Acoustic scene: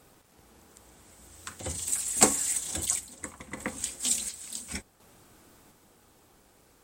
kitchen